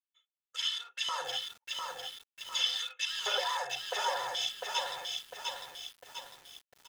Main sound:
cough